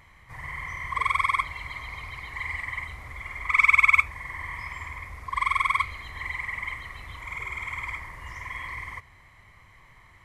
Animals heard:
American Robin